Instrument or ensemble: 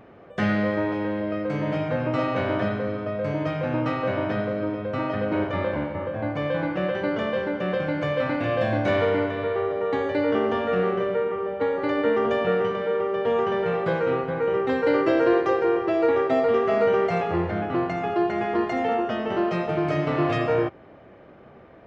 solo piano